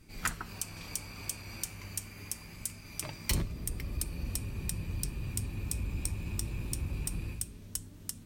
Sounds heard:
fire